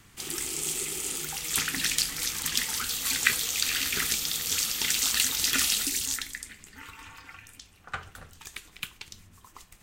Washing hands 01
Washing hands with soap for more than 20 seconds. Recorded with a Blue Yeti.